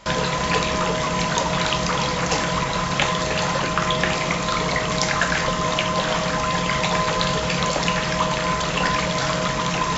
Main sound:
pump